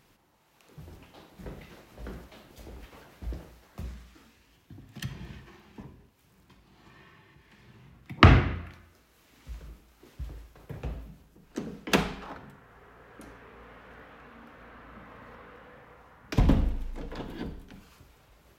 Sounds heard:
footsteps, wardrobe drawer open close, window open close